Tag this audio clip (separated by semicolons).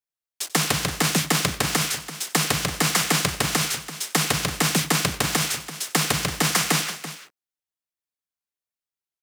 drum; record; solo